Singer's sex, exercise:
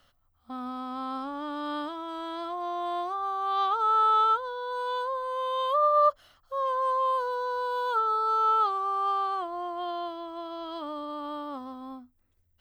female, scales